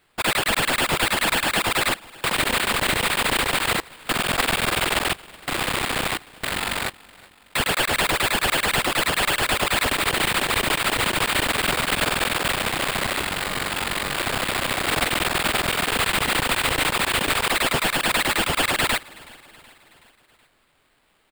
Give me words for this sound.
ComputerTrillsOfThe80sSciFiGenre
Warbling tones hitting left and right at varying speeds.